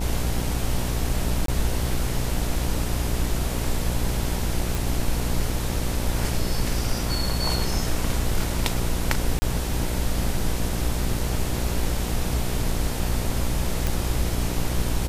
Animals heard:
Black-throated Green Warbler